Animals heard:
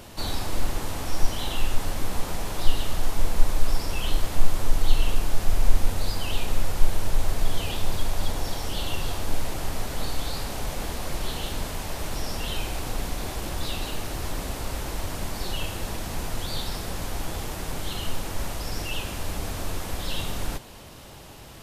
Ovenbird, Red-eyed Vireo